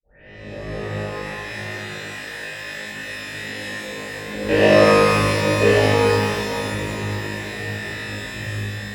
Remix of noted sound (see above). I added + 6dB of compression and make-up gain and lowered the high-frequencies a little. So, a thunder storm rolls in and you grab all your recording gear and rush out to stand under your verandah and realise the rain on the tin roof is too noisy...so you go stand in your garage with the door up (not happy with the rain on the paving which is a bit loud but what can you do)...and wait and wait...and just as the perfect thunder clap happens all the dogs in the neighbourhood start barking, or a car goes past...so you give up and just before the garage door closes you see a huge flash so you quickly stop the door closing and stick the microphone through the 10 cm gap at the bottom…this is what you get. Not great but it's clean and interesting.